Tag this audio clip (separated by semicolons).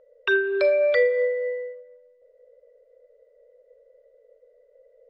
notification; ring; message; chat; alert; phone; doorbell